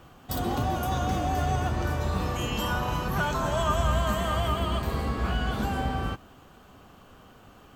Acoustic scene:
street